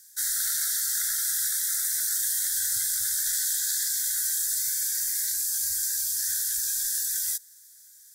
Sounds of an alka-seltzer (or other frizzing product) dropped in a glass of water and fizzling. Sound recorded with a Shure CM52 microphone and an iTrack Solo USB interface.